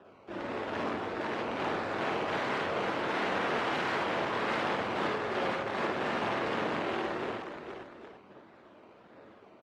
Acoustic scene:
subway station